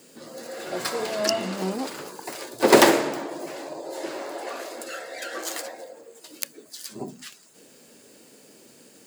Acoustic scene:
elevator